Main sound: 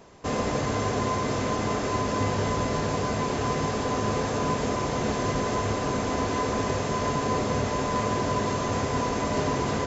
fan